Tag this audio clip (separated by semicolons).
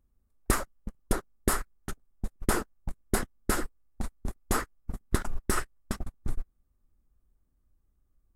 noise-gate; clap; Dare-19; crispy; 120-bpm; claps; loop; rhythm; beatbox